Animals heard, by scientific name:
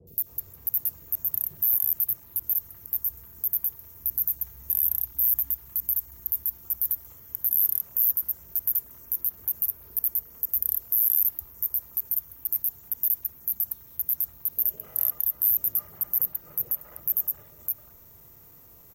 Kikihia muta